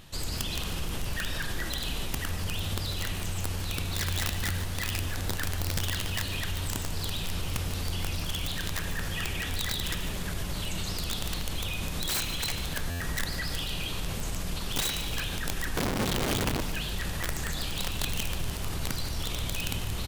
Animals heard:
American Robin, Red-eyed Vireo